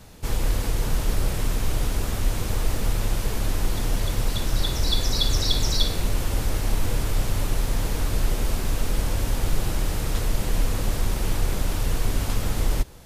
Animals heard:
Ovenbird